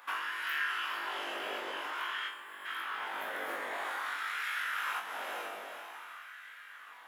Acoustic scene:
street